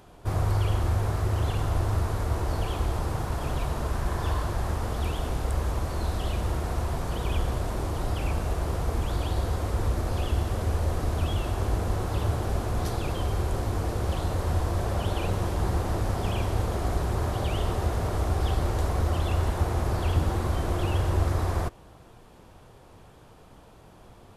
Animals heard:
Red-eyed Vireo